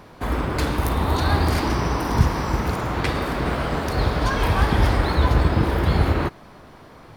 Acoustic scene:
park